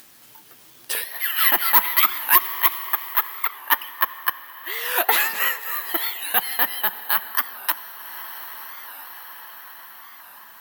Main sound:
laughter